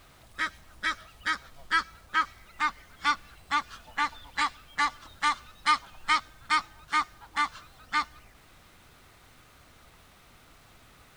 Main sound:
laughter